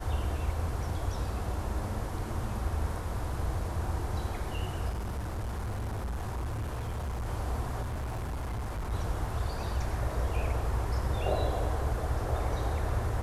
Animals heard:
Gray Catbird, unidentified bird